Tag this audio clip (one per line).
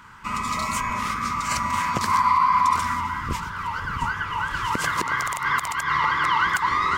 clicks
drone
sculpture
siren
steel
strings
traffic
vibration
wind